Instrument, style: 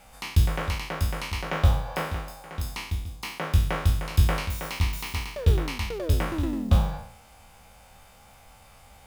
drum kit, afrobeat